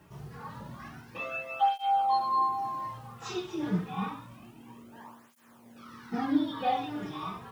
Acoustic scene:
elevator